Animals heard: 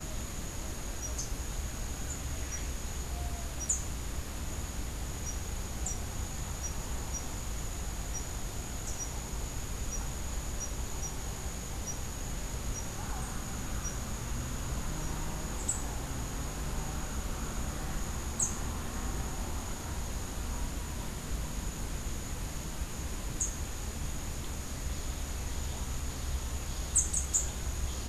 Rufous-capped Warbler